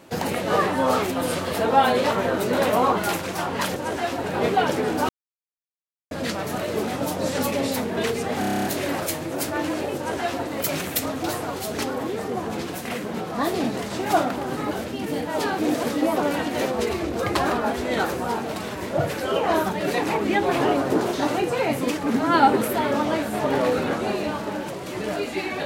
Muezzin Marrakech 2
Muezzin in Marrakech calling for prayer